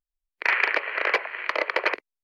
radio static 01
static, radio